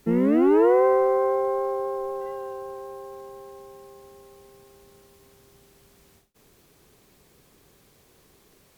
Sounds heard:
guitar, plucked string instrument, musical instrument, music